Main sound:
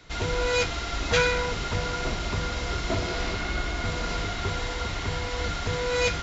slide rail